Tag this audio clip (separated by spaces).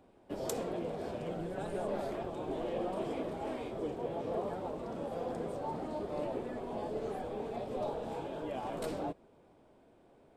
Pit-trading floor-trader floor puts stock-market crash cry money open-outcry options